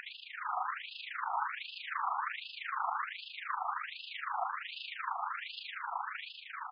philadelphia independencehall front
Out front of Independence Hall in Philadelphia recorded with DS-40 and edited in Wavosaur.
city, field-recording, independence-hall, philadelphia